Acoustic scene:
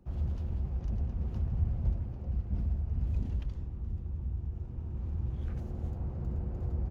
car